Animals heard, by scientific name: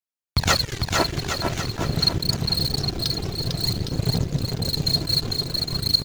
Gryllus campestris